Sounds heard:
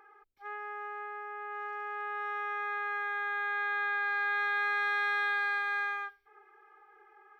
wind instrument and woodwind instrument, musical instrument, music